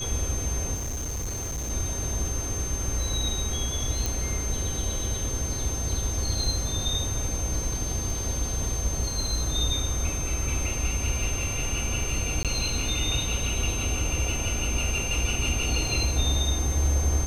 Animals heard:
Black-capped Chickadee, Northern Flicker